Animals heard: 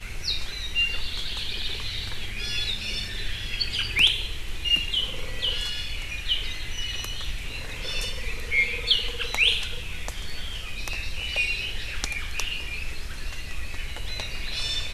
Hawaii Amakihi, Hawaii Creeper, Iiwi, Red-billed Leiothrix